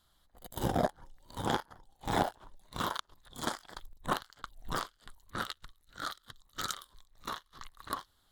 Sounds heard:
chewing and mastication